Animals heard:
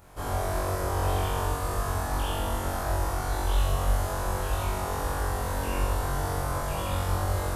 Red-eyed Vireo